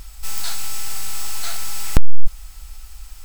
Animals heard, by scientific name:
Phaneroptera falcata